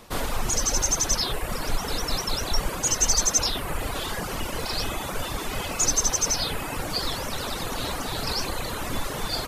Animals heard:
Dusky Flycatcher, Green-tailed Towhee, MacGillivray's Warbler, Mountain Chickadee, Mountain Quail, Red-breasted Nuthatch